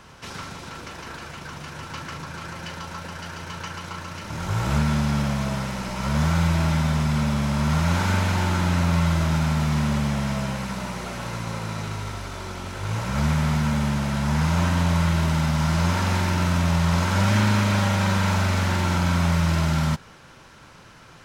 diesel mercedes 190 D
diesel, mercedes, engine
mercedes, diesel, engine